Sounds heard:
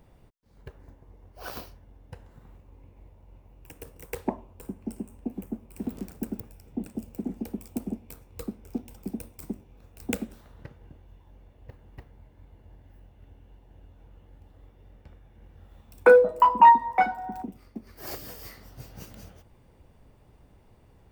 keyboard typing, phone ringing